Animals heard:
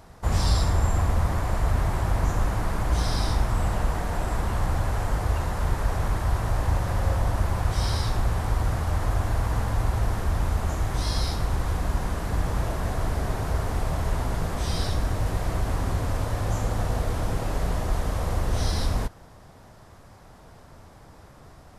Cedar Waxwing, Gray Catbird